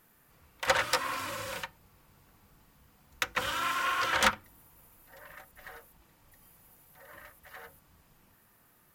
videoPlayer OpenClose
The video player BBK DV214Sl open and close tray.
BBK, close, close-tray, open, open-tray, video-player